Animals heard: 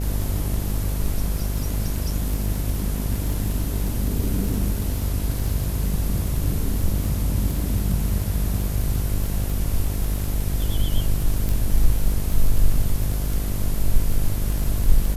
unidentified bird